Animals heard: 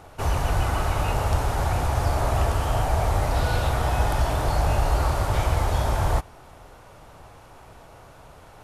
Northern Flicker, Red-winged Blackbird